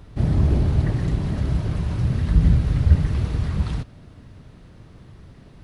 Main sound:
thunder